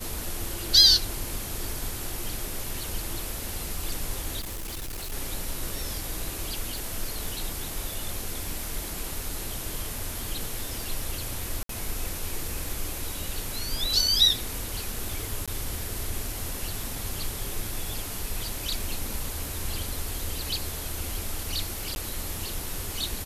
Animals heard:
Hawaii Amakihi, House Finch